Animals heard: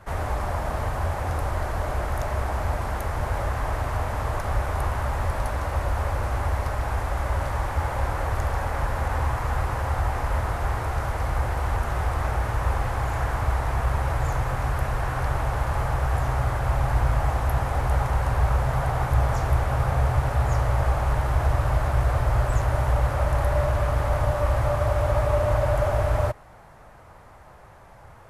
unidentified bird